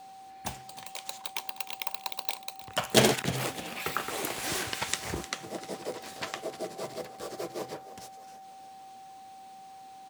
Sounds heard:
keyboard typing